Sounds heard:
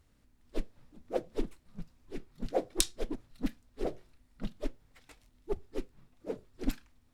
whoosh and swoosh and swish